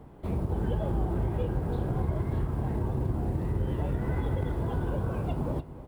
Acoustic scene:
residential area